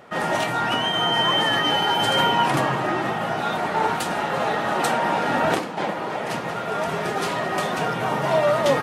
Rome San Giovanni 15ott2011 Riots
People during the riots in Piazza San Giovanni (Italy) on October 15th 2011. At the end a police truck was blocked by the crowd who rejoy and scream.
crowd, crowd-scream, field-recording, live-recording, people, riots, square-sound